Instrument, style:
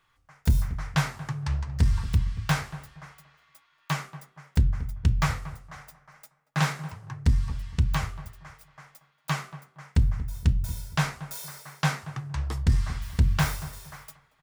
drum kit, rock